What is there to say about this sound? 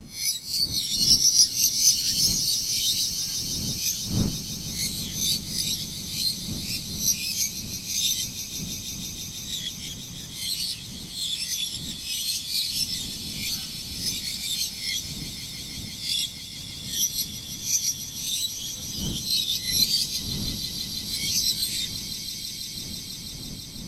peach faced lovebird
Chirping from a group of Peach-faced Lovebirds. Recorded with a Zoom H2.
zoo, birds, field-recording, tropical, lovebird, bird, parrot, aviary, pet-store, exotic